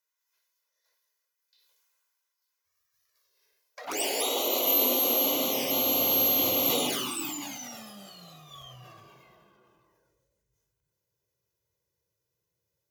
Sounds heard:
footsteps, vacuum cleaner